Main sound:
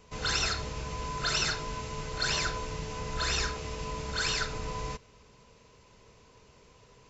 slide rail